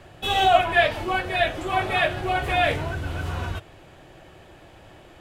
Kolkata market ppl selling cloths CsG
india, hindi, kolkata, shouting, selling, market